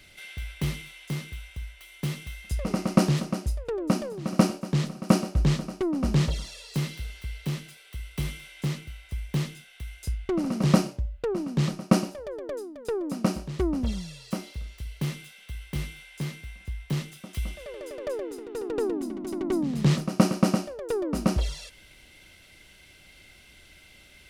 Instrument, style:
drum kit, latin